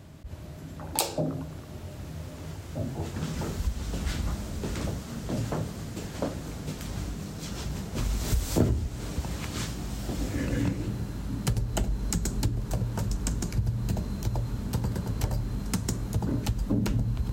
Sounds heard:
footsteps, keyboard typing, light switch